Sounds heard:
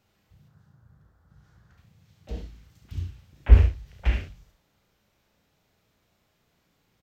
footsteps